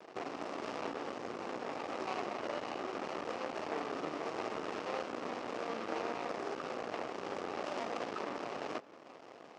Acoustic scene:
crowded indoor